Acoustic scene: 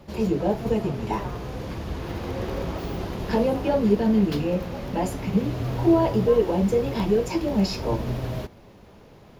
bus